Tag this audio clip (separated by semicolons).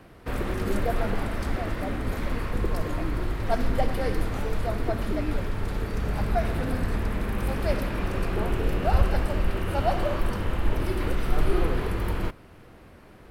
ambience; ambient; atmosphere; binaural; city; confinement; ConfinementSoundscape; corona; covid19; empty-spaces; field-recording; noise; paris; people; soundscape; street; traffic